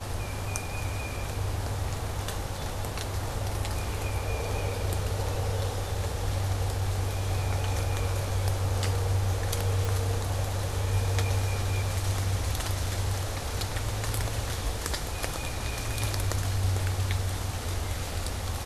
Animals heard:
Tufted Titmouse